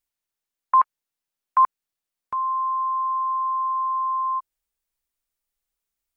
PERRICHON Lise 2020 2021 Electrocardiogram
I realised a synthetic sound of an electrocardiogram.I started a new mono track.I choosed to generate a rythm track and more precisely a long ping with a tempo of 72 pulsations and one pulsation per minute. I changed the number of mesure and put 16. I also changed the high of the strong pulsation and put 84 and 80 for the weak pulsation. I changed the bass and treble. I choosed -26dB for Bass and -21dB for Treble and 4,0dB for the volume of the output. I put 4 pings only at the beginning of my track. I rearranged the amplify to -6,6dB. Then I made the second part of the track. I generated a sine tone. I put the pitch at 1050Hz and reduced the amplify to -2,6dB. I put this sound just after the 4 pings.
Beat, Heart